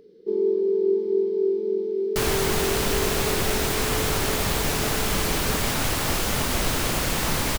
A simple fade in using my volume knob.
Gear used:
Vox Tonelab SE, Ibanez UV777 packed with Seymour Duncan SH, Tascam DR-05.
clean, compressor, delay, dr-05, duncan, electric, F, guitar, harmonics, ibanez, Lydian, reverb, scale, se, seymour, sh, tascam, tonelab, uv777, vox